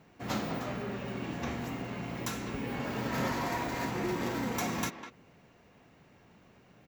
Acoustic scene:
cafe